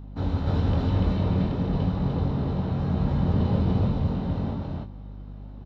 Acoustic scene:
bus